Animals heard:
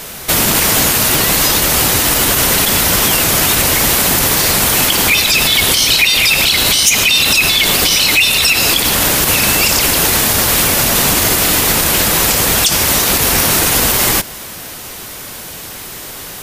African Gray Flycatcher, Fork-tailed Drongo